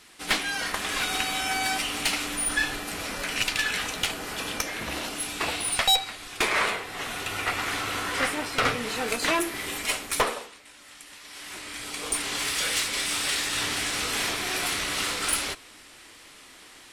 cash desk in Lidl 180910
18.09.2010: about 20.30 in Lidl supermarket on Fabryczna street in Poznan. The sound event of paying for shopping. Audible are: beeping of light pen, voice of cashier, packing of shopping